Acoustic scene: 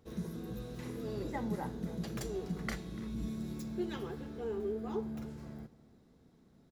restaurant